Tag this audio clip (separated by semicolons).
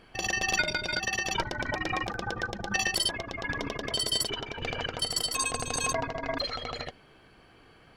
phone; mobile; cell; call